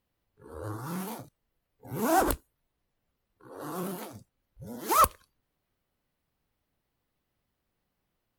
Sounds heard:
zipper (clothing), domestic sounds and home sounds